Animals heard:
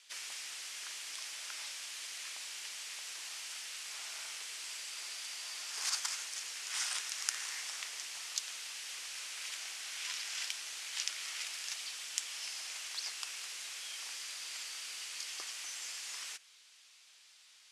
Blackburnian Warbler, Dark-eyed Junco